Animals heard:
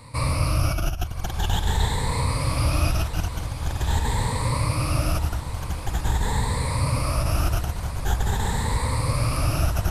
Red-eyed Vireo